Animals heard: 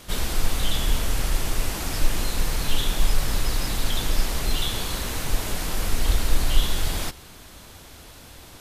Golden-crowned Kinglet, Mountain Chickadee, Western Tanager, Yellow-rumped Warbler